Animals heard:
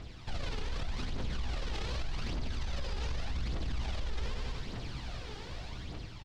Black-throated Green Warbler